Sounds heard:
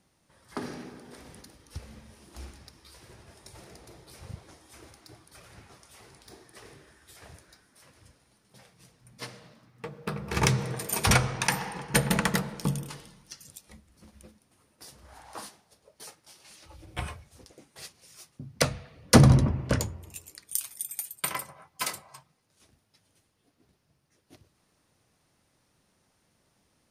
door open close, footsteps, keychain